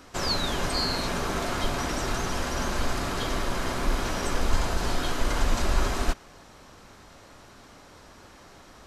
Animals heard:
Common Tody-Flycatcher, Rufous-collared Sparrow